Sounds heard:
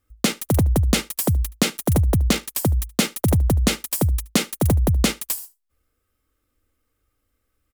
drum kit, percussion, musical instrument, music